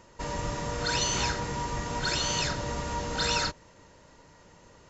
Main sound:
slide rail